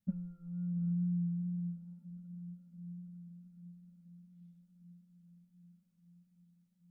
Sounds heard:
keyboard (musical), musical instrument, music